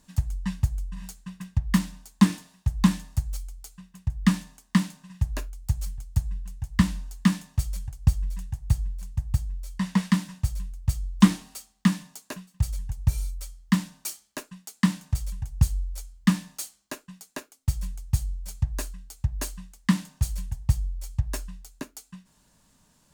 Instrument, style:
drum kit, funk